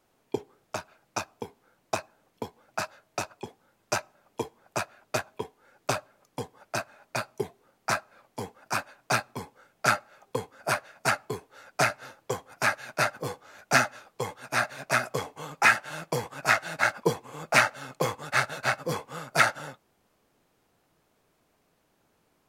A very human/tribal breathing beat. Good for loops or whatnot - all done with my vocals, no processing.
bass, beat, beatbox, beatboxing, breathing, chanting, drum, human, loop, looping, loops, SFX, snare, tribal, tribalchant